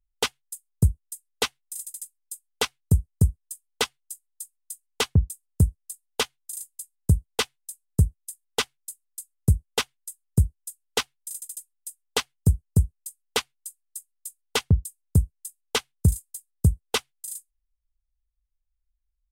Hip-hop drum loop at 201bpm